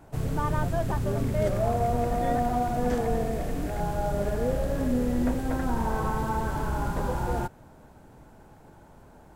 20070619 154452 moslim gebed
Muslim prayer audible in the rise fields around the Borobudur. Java, Indonesia.
- Recorded with iPod with iTalk internal mic.
indonesia, muslim, prayer